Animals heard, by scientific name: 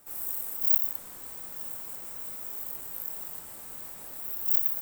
Platycleis iberica